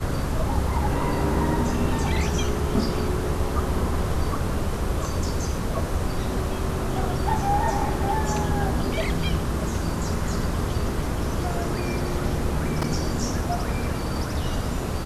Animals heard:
Rufous-capped Warbler